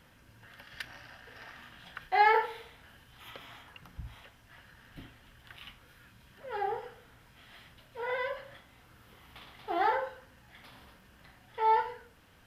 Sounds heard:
crying and sobbing, human voice